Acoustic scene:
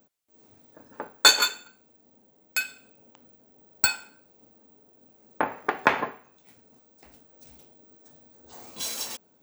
kitchen